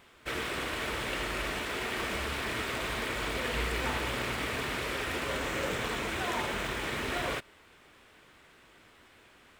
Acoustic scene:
park